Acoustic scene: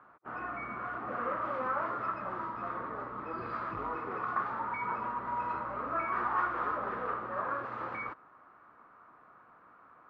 crowded indoor